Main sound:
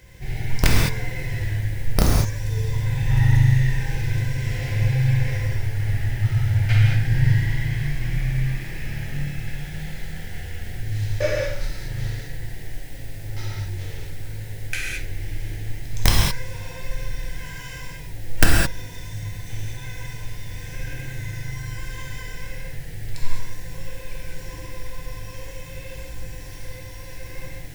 mosquito